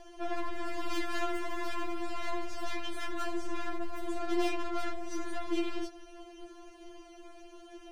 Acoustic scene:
bus